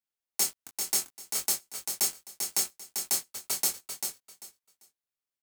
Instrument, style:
drum kit, hiphop